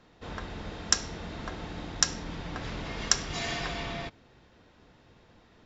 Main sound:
valve